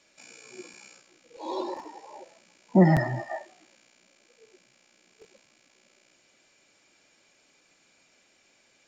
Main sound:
sigh